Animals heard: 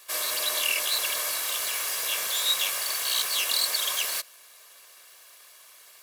Eurasian Skylark